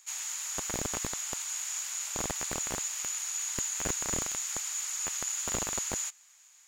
The sounds of crickets and the wind blowing through the jungle at night on Mexico's Yucatan Peninsula.Recorded on January 5, 2015 at 11:03 p.m. with a temperature of 75-degrees Fahrenheit.